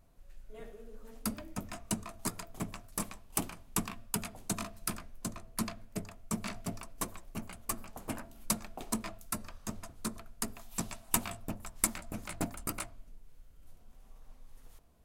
Sound recording in and around the house of S.
domestic, home, house-recording, indoor